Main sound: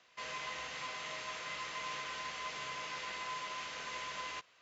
fan